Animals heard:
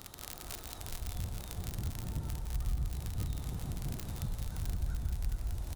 Canada Goose, Red-winged Blackbird